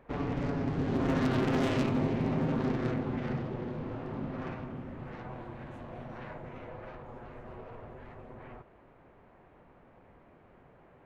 Recording of some aeroplanes flying over a park in an exhibition flight. Location: Diagonal-Mar park; Barcelona (sep-30-2007)
aeroplane, exhibition, field-recording, flight